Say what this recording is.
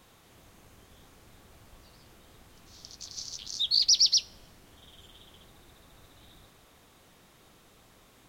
mystery bird no.2
Recorded early in the morning in July 2010 in the Harz Mountains / Germany. FEL preamp, WL-183 microphones from Shure into an LS-10 recorder from Olympus.
phoenicurus-ochruros, field-recording, redstart, harz, black-redstart, birdsong